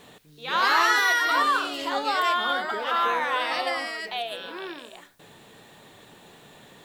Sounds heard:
crowd, cheering, human group actions